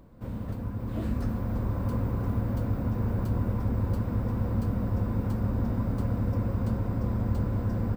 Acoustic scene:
bus